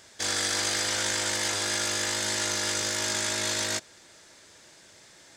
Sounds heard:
engine